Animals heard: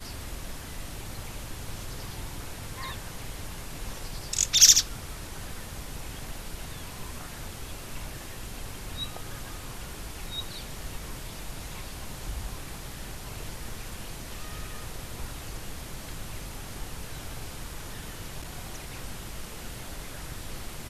Pygmy Batis, Red-backed Scrub-Robin